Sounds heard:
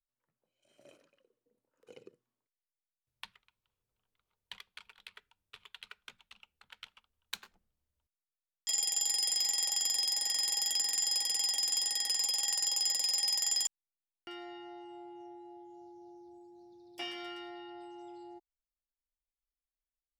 bell ringing, coffee machine, keyboard typing, phone ringing